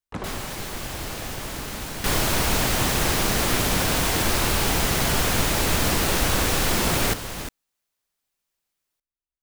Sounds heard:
crushing